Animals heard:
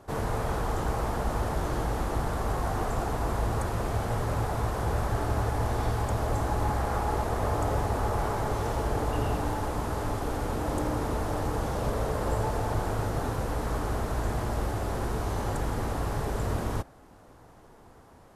unidentified bird